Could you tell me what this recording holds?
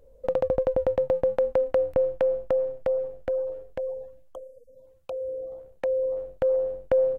FX Sine Bounce Phased Panned 001
A simple sine wave modulated using an LFO on its amplitude, with the frequency of that LFO in turn being modulated by an envelope. The sound is panned and also phase shifted to alter the spacial presence as it moves.